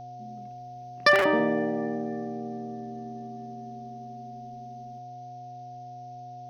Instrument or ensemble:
electric guitar